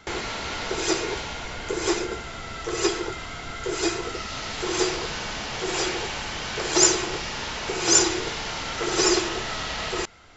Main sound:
slide rail